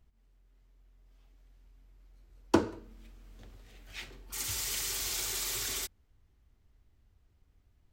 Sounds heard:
light switch, running water